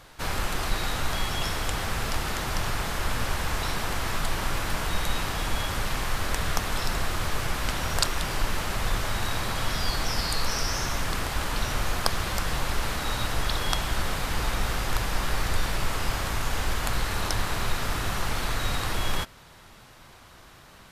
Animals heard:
Black-capped Chickadee, Black-throated Blue Warbler, Black-throated Green Warbler, Hairy Woodpecker, Winter Wren